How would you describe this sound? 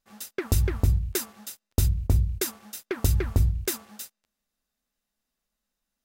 drum loop with big distorted rasta bass drum beat and panned syndrum sounds. actually 95.05 bpm. 2003
breakbeats, iyabingi, drum-loops, drums, 95, loops, bpm, breaks